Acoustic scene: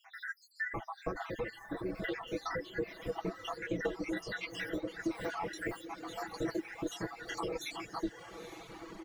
crowded indoor